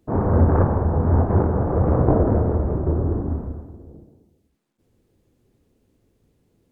digging a blackhole
Fx_Soundscapes from manipulating samples(recording with my Zoom H2)
fx, lfe